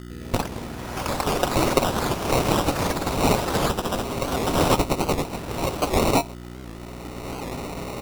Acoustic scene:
kitchen